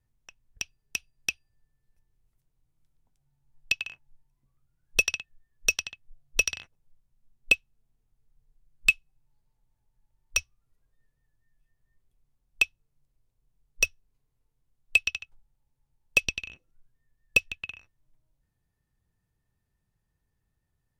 A small wood block hit with a hard plastic mallet. Creates a very simple, high-pitched dry percussive sound.
delicate, wood, wooden, simple, percussion, block, hit